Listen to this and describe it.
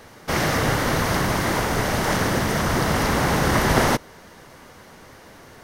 Ocean waves at Point Reyes. Edited as a loop. Using a Sony MZ-RH1 Minidisc recorder with unmodified Panasonic WM-61 electret condenser microphone capsules.
beach, field-recording, loop, ocean, Point-Reyes, sea, seashore, slosh, splash, stereo, water, waves